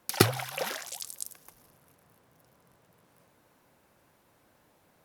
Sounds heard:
water, splash and splatter, liquid